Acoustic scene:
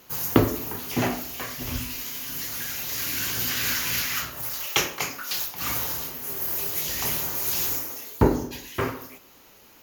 restroom